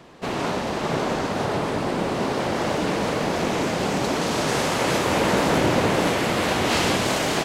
Medium rolling surf coming onto the a shallow sloping sandy beach, recorded from about 10 meters from the water.